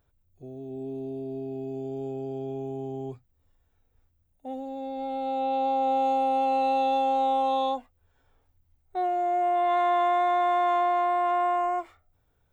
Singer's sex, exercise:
male, long tones